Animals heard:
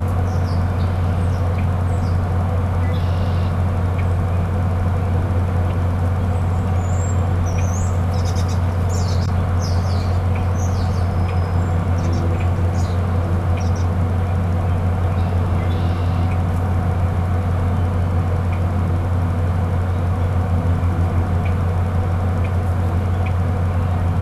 European Starling, Red-winged Blackbird